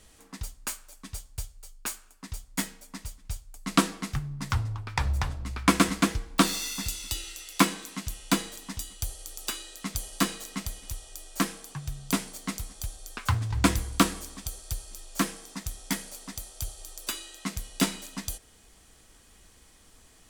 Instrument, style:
drum kit, middleeastern